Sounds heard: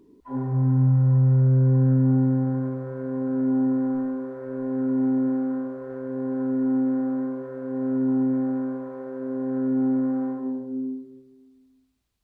organ, keyboard (musical), musical instrument, music